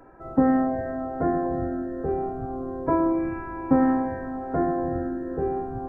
Two harmonising pianos interchanging melodies with a mellotron arrangement and percussion joining in half way.